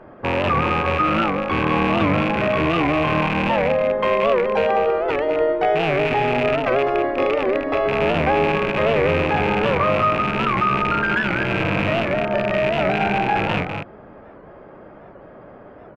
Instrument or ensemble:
solo piano